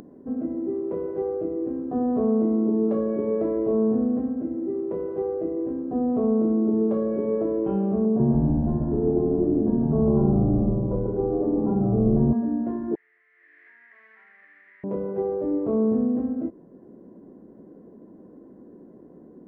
Piano loops 052 octave down short loop 120 bpm
120bpm, reverb, music, samples, loop, simplesamples, free, Piano, 120, simple, bpm